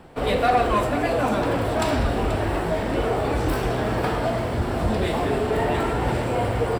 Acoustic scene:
crowded indoor